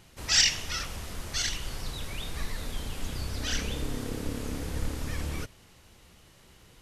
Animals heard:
Crimson-fronted Parakeet